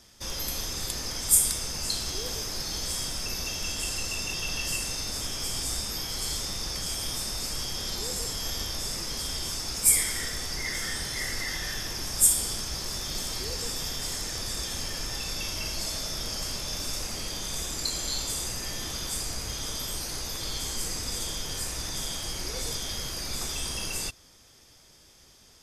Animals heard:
Amazonian Motmot, Buff-throated Woodcreeper, Cinereous Tinamou, Paradise Tanager, unidentified bird